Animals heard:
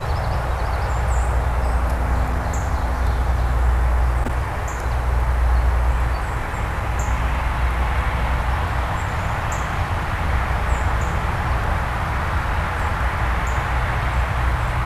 Common Yellowthroat, Northern Cardinal, Ovenbird, Song Sparrow, unidentified bird